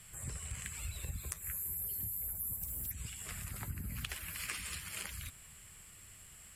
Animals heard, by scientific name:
Atrapsalta fuscata